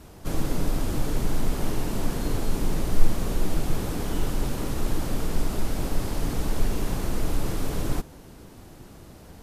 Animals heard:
Black-throated Green Warbler